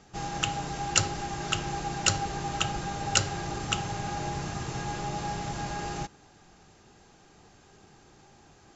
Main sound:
valve